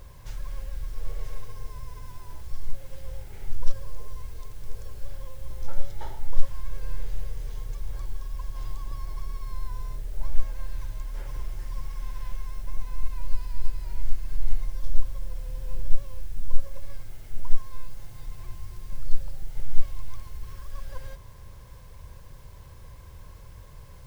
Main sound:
mosquito